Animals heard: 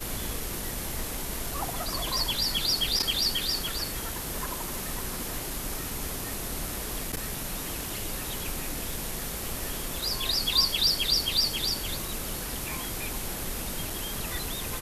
Hawaii Amakihi, House Finch, Wild Turkey